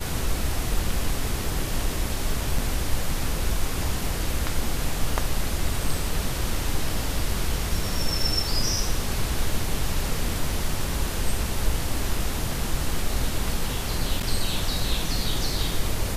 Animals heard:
Black-throated Green Warbler, Ovenbird